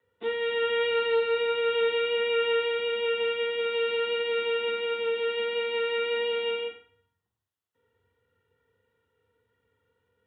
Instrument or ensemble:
viola